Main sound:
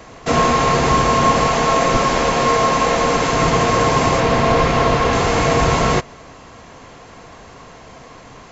fan